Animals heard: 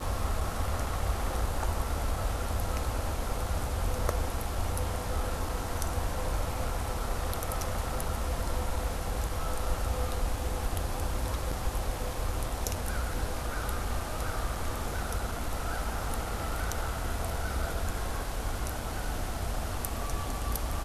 American Crow, Canada Goose